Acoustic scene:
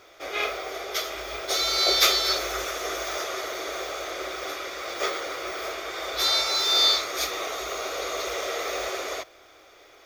bus